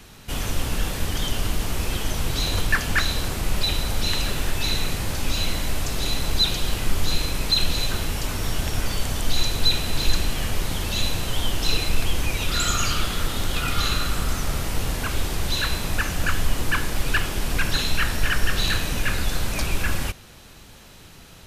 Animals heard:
American Crow, American Robin, Black-capped Chickadee, Black-throated Green Warbler